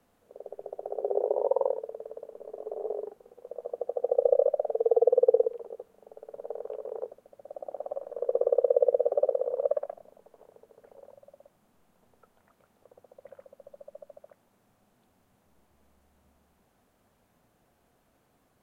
Frogs Croaking 3
A stereo field-recording of several frogs (Rana temporaria) croaking at the beginning of the mating season.Recorded closely at night so there are no birds present. Zoom H2 rear on-board mics.
xy, rana-temporaria, field-recording, croak, croaking, frogs, plop, pond, stereo